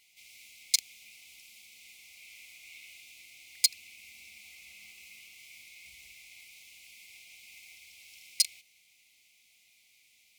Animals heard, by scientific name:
Leptophyes punctatissima